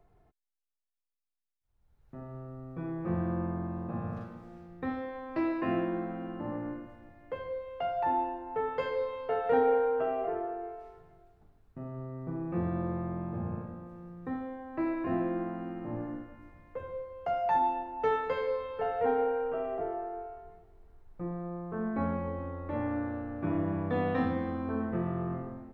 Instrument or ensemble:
solo piano